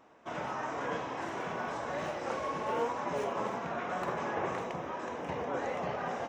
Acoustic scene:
cafe